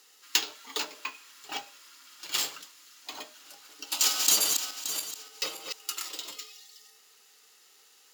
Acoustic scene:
kitchen